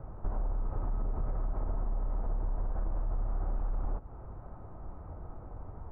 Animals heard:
Red-breasted Nuthatch